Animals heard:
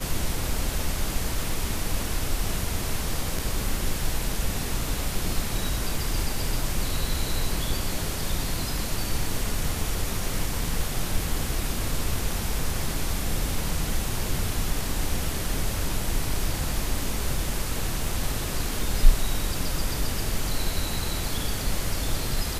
Winter Wren